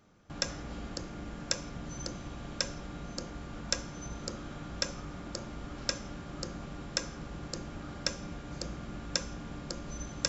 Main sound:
valve